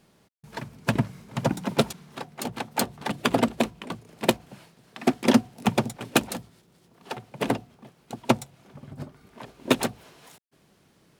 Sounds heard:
mechanisms